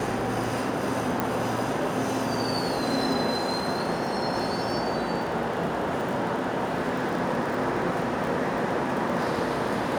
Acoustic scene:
subway station